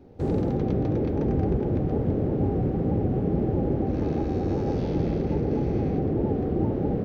Windy, creaky old house ambience
I mixed together the following two files to make this:
creak, house, old-house, windy